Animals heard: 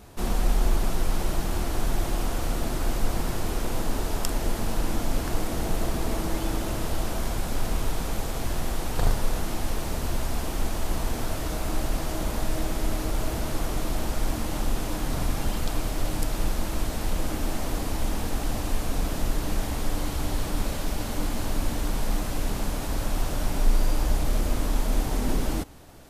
Black-throated Green Warbler